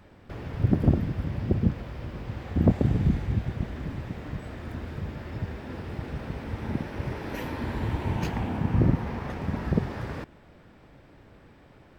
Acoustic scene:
street